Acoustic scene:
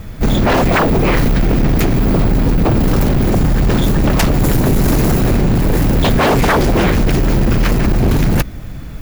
bus